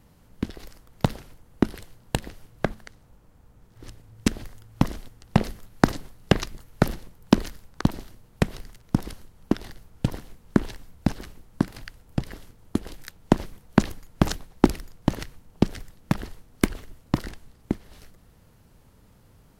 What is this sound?
boot steps on concrete foley
foley recording of me stepping on a flat concrete surfaces at various paces.